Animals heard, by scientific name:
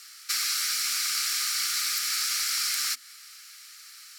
Poecilimon affinis